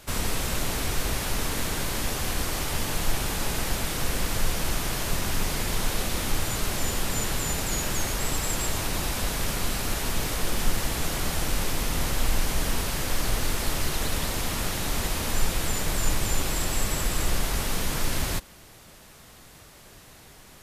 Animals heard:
Golden-crowned Kinglet